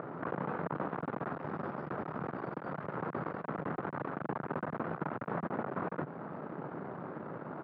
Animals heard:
Black-throated Green Warbler, Yellow-rumped Warbler